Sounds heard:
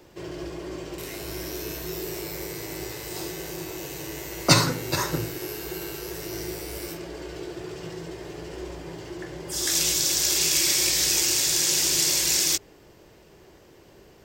running water